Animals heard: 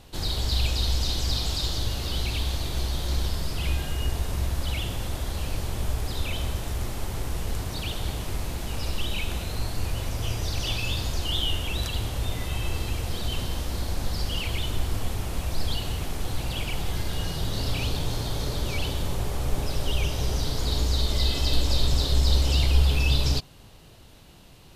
Black-throated Blue Warbler, Chestnut-sided Warbler, Ovenbird, Red-eyed Vireo, Wood Thrush